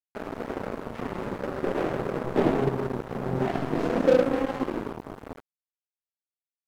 Hallway 1(people chatting in another room, voices)
Hallway ambience with people talking in the background.